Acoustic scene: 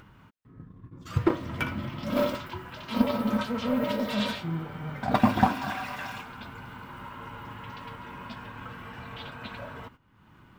restroom